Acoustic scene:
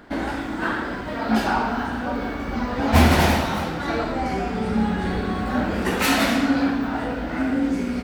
crowded indoor